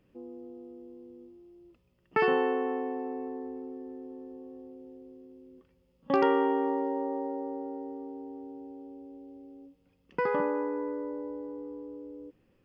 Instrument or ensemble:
electric guitar